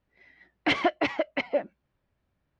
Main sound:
cough